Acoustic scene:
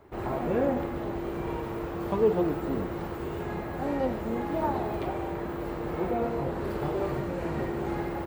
crowded indoor